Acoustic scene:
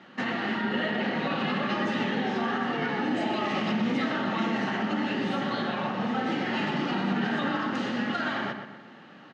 crowded indoor